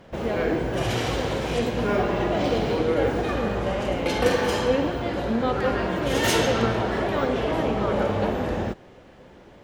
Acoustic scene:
crowded indoor